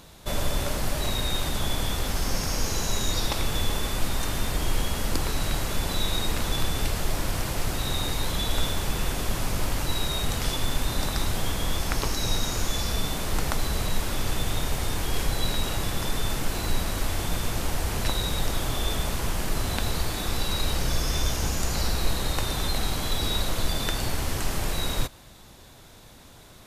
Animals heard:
Black-capped Chickadee, Northern Parula, Winter Wren